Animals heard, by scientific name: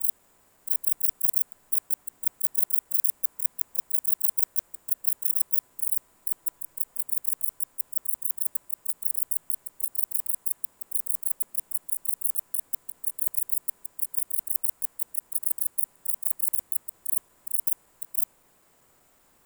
Tettigonia hispanica